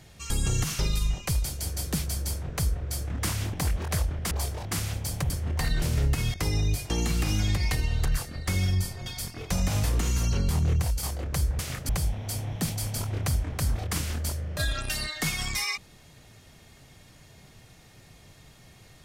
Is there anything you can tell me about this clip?
Yo Yo Yo, I made some nice hot Chicken Loop for ya'll on this chilly winter day. And I'm servin' it up at 92 BPM. So kick on back and enjoy.